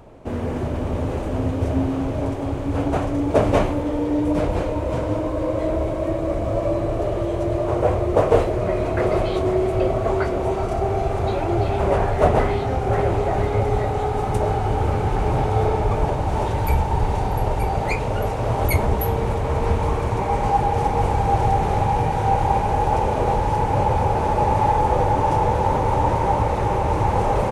Tube-away from brixton
Travelling north on Victoria line. Quiet station announcements can be heard. Nearly empty carriage.
train, underground, tube, subway